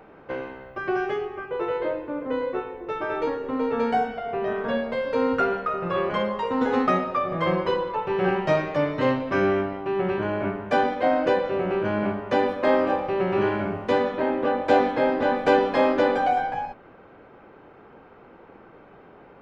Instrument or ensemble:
solo piano